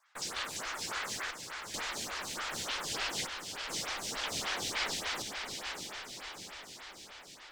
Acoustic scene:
restroom